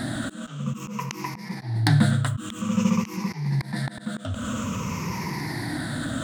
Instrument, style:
drum kit, funk